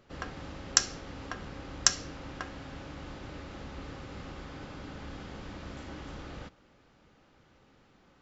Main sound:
valve